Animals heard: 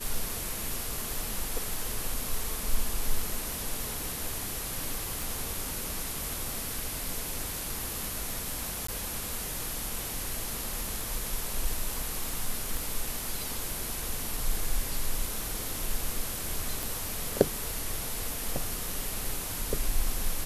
Hawaii Amakihi